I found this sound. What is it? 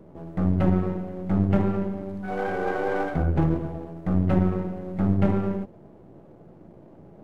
Genre: Orchestra
Short Orchestra